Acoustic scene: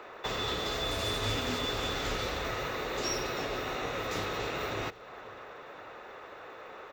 elevator